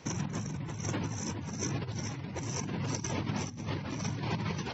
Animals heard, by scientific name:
Chorthippus mollis